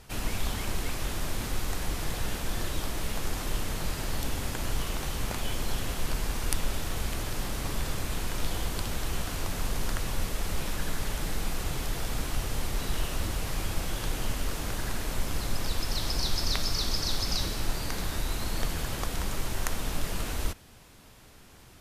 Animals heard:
Eastern Wood pewee, Great Crested Flycatcher, Ovenbird